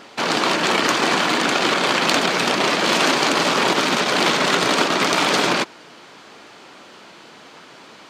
Very Heavy rain from inside my car, recorded with an iphone.
rain, storm